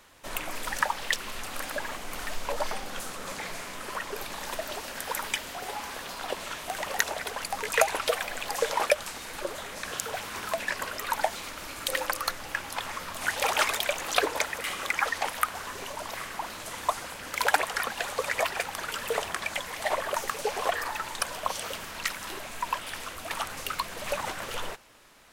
I'm working on a new sleep video and this is a mix I created in audacity of an underground lake.